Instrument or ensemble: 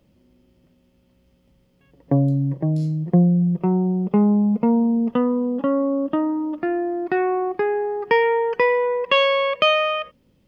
electric guitar